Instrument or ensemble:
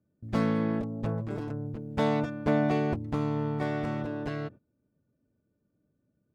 acoustic guitar